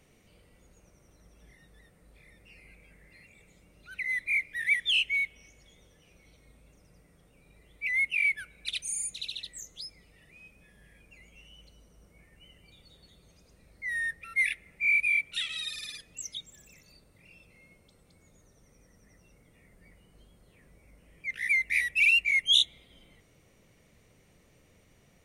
easter morning blackbird 07 04 09
Blackbird singing on the top of our roof early in the Easter morning at 5.40 am. in Cologne, Germany, other blackbirds building the background choir. With a bit of typical traffic grumble like in every big town. Vivanco EM35 with preamp into Marantz PMD671.
mirlo, nature, mustarastas, ambient, morning, town, birdsong, koltrast, turdus-merula, field-recording, merel, solsort, dawn, merle-noir, bird, svarttrost, mirlo-comun, amsel